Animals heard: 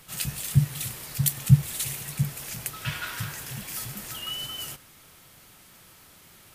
Blue-naped Mousebird